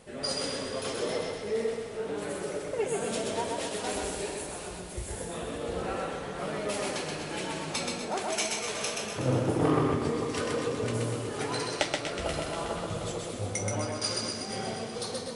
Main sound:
speech